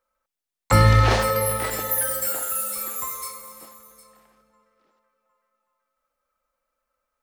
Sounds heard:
bell